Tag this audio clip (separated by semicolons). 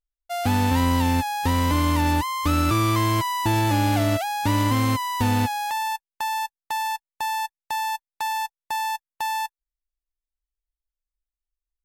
8-bit; alarm; beep; clock; electronic; morning; music; synth; synthesizer; wake